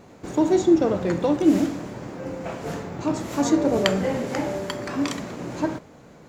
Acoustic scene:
restaurant